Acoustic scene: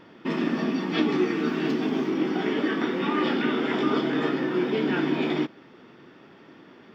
park